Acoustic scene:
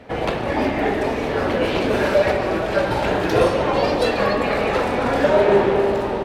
crowded indoor